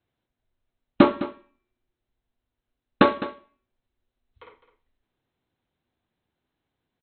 repinique-hand
A repinique (samba drum), hit with an open hand.
Recording hardware: Apogee One, built-in microphone
Recording software: Audacity